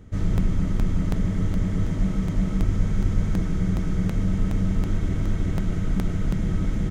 This recording, is the sound of a thermo tech mk II oil fueled waterheater, heating up water.
Recorded with a TSM PR1 portable digital recorder, with external stereo microphones. Edited in Audacity.
waterheater, water, shell, oilfueled, heat